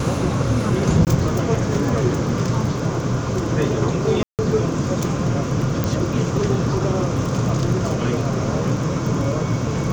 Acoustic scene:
subway